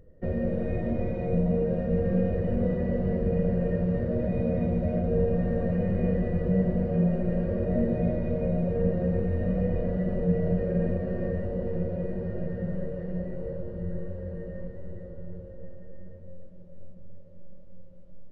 UNEASY MUSIC
DISTORTED, SUSPENSE, TERROR, SOUNDTRACK, UNEASY, HORROR, EVIL